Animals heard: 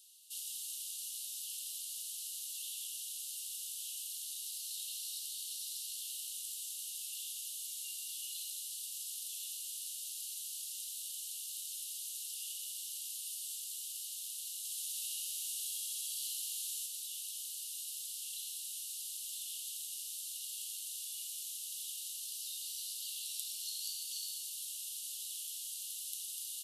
American Robin